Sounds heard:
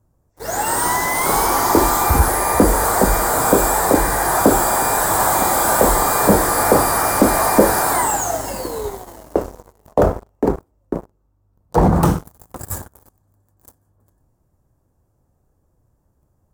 footsteps, vacuum cleaner, window open close